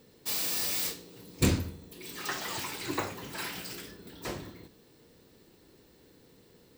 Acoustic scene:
kitchen